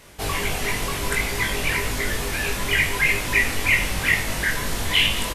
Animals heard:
Yellow-whiskered Greenbul